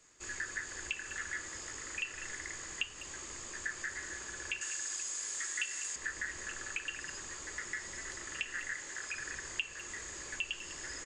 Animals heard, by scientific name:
Boana bischoffi, Sphaenorhynchus surdus